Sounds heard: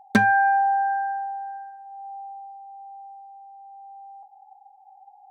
acoustic guitar, guitar, plucked string instrument, musical instrument, music